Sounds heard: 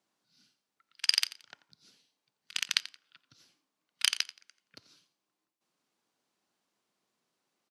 ratchet and pawl, tools, mechanisms